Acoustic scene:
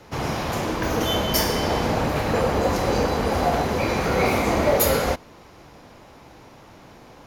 subway station